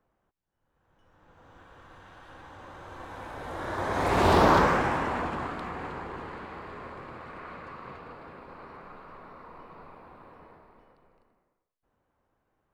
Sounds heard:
motor vehicle (road), vehicle